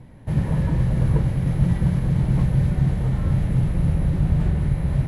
ambience Vienna underground train inside
Ambience recording inside an underground train in Vienna.
Recorded with the Zoom H4n.
ambience, atmosphere, field-recording, inside, metro, station, subway, train, underground, vienna